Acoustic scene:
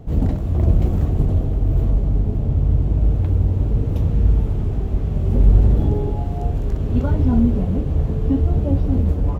bus